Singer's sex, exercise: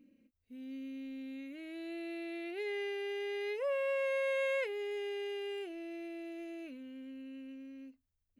female, arpeggios